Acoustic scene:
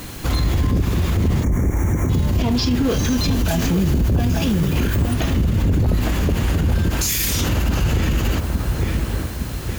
street